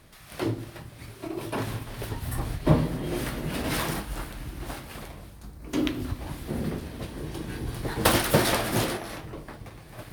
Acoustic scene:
elevator